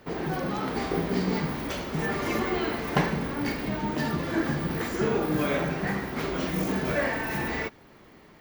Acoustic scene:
cafe